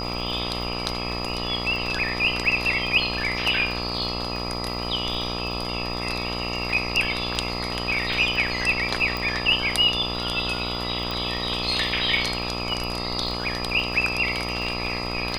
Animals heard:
Hawaii Amakihi, Iiwi, Omao, Red-billed Leiothrix